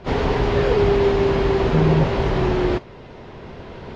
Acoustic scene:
bus